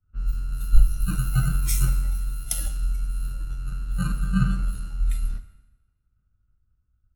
highway 441 red light
Binaural audio. Red light in America means stop, so the car I am in does exactly that. Not much else to say. You can hear some cars passing, and one in particular gives some nice creaking as it accelerates. You can hear it in the right ear.